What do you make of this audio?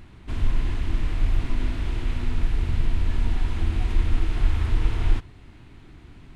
This track was recorded in September 2009 in the brilliant town of Tangermuende, near where the river Tanger meets the river Elbe. Tangermuende can look back at an 1000-year history. Brick buildings, an almost entirely preserved city wall with well-fortified gates, the castle complex and a variety of the half-timbered houses lend a unique charm to the town. Not much happening on this track.., but I couldn´t resist putting it on the map. Shure WL187 microphones, FEL preamp into R-09HR recorder.